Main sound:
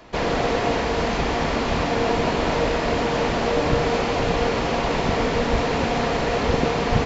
fan